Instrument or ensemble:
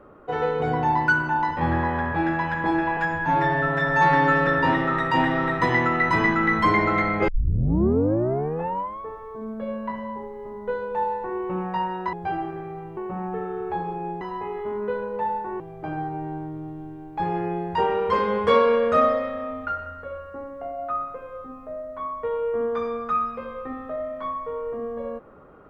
solo piano